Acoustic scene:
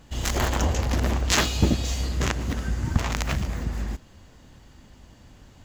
bus